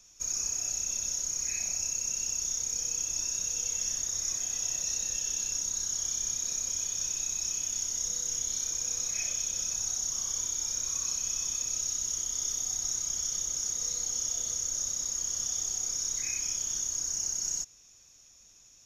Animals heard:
Amazonian Barred-Woodcreeper, Black-faced Antthrush, Gray-cowled Wood-Rail, Gray-fronted Dove, Great Antshrike, Thrush-like Wren, unidentified bird